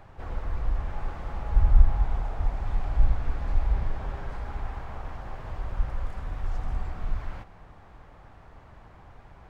outside, near motorway, wind, flagpoles
setnoise, outside, motorway, wind, flagpoles